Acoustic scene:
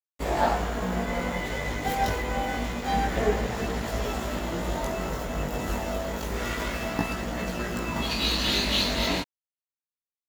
subway station